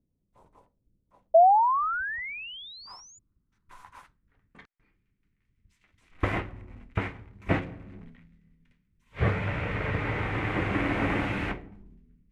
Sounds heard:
fire